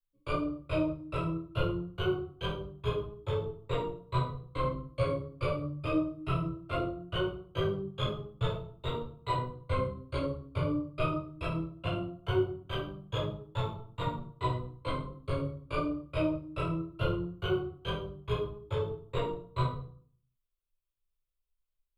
This is an example of the 'pitch paradox' as notes in a chromatic C scale, listen to the rising pitch, and it seems to keep rising forever, which is impossible, hence the paradox :)